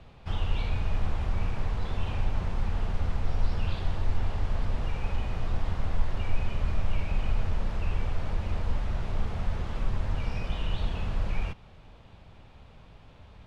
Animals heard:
American Robin, Red-eyed Vireo